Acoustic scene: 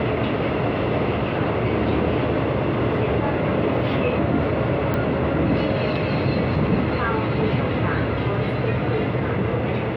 subway